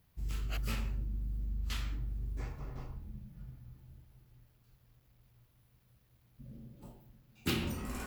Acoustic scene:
elevator